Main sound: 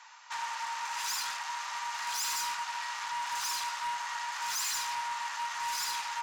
slide rail